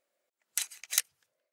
Studio recordings of handling a small metal mechanical device for foley purposes.
Originally used to foley handling sounds of a tattoo machine, but could also be used for guns, surgical instruments etc.
Recorded with an AT-4047/SV large-diaphragm condenser mic.
In this clip, I am sliding back an adjustment screw across a groove.